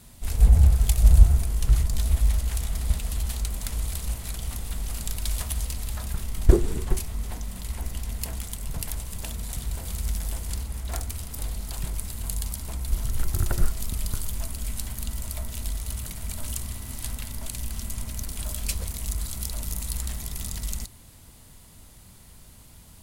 Cardboard burning 2
burn, burning, cardboard, fire, flame, match